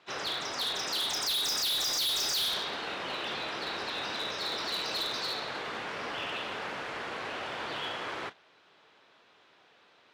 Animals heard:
Ovenbird, Red-eyed Vireo